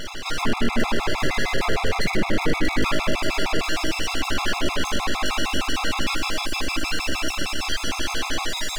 "After the flu" is soothing, mellow, and full of emotion. It is suitable for use as music background in a film, in a podcast that calls for a peaceful, pleasant and emotive atmosphere, or as a stand-alone instrumental track. The music is really gentle and comforting to listen to, which is ideal for relaxation.
Thank you for listening.
You can find me on on:
Thank you for your cooperation.
Take care and enjoy this compositions!